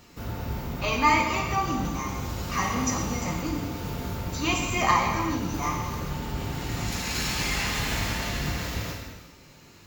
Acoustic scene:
bus